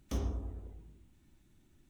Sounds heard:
thump and thud